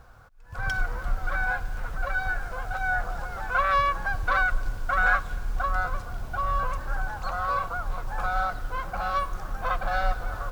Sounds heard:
fowl, livestock and farm animals and working animals, animal